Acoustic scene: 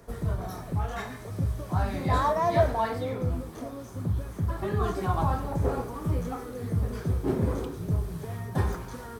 cafe